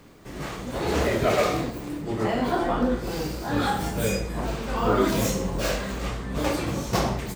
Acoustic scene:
cafe